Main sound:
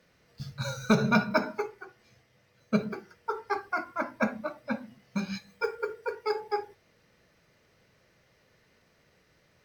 laughter